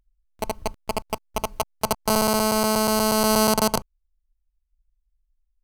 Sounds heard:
telephone, alarm